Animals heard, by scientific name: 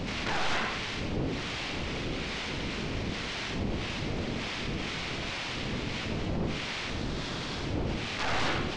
Poecilimon affinis